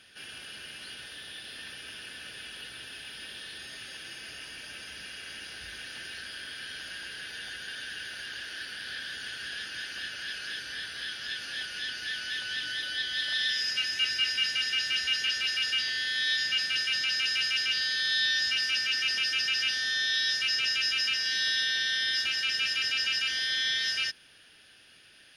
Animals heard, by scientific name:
Pomponia yayeyamana